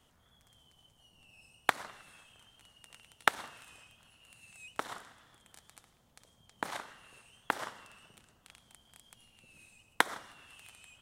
Fireworks recorded with laptop and USB microphone. Another battery of bottle rockets with whistle this time.